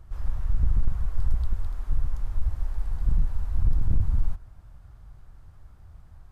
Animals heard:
Yellow-rumped Warbler